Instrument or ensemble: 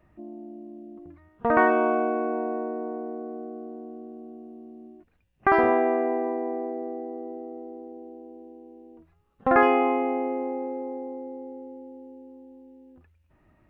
electric guitar